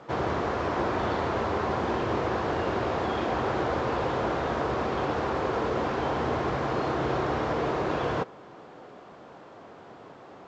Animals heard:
unidentified bird